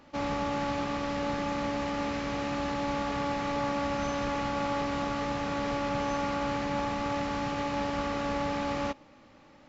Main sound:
fan